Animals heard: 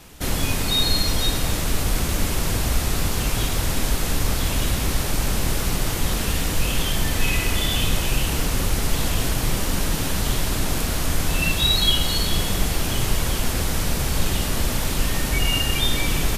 Hermit Thrush